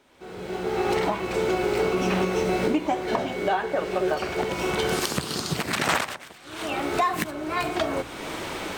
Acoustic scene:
crowded indoor